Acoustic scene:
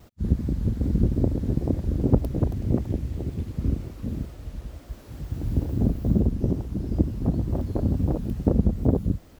park